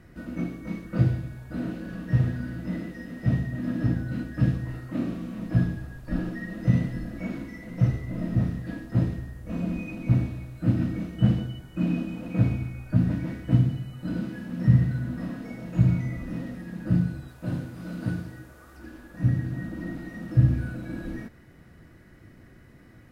Schuetzenfest Kapelle
tzenfest, tzen, traditionell, German, shooting, Sch, Fest, match, traditional, scoring, deutsch, Blaskapelle, spree